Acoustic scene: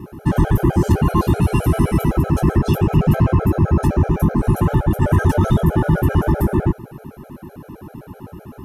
car